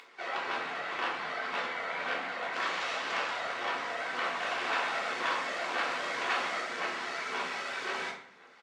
This is a collection of samples to make a really violent storm.
It is based on other samples, so the ultimate license depends on those samples.
rain, storms, thunder, violent